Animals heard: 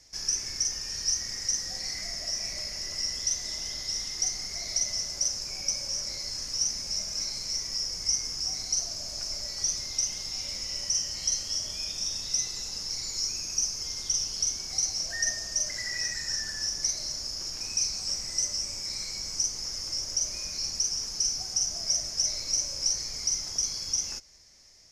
Black-capped Becard, Black-faced Antthrush, Cinnamon-rumped Foliage-gleaner, Dusky-capped Greenlet, Dusky-throated Antshrike, Golden-crowned Spadebill, Hauxwell's Thrush, Plumbeous Pigeon, Spot-winged Antshrike, Thrush-like Wren